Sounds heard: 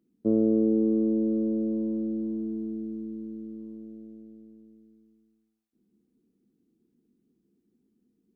bass guitar, guitar, plucked string instrument, musical instrument, music